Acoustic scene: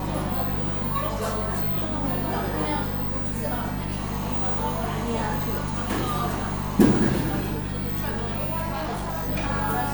cafe